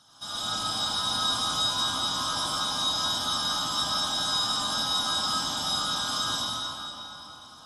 A high, intense ringing drone.